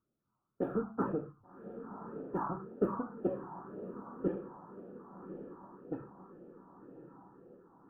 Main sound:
cough